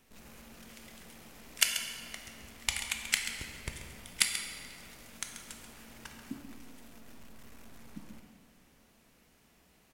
gun reload-A
A gun-reloading sound.
gun, cock, reload